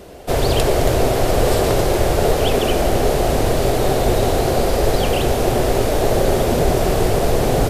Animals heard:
Black-throated Blue Warbler, Red-eyed Vireo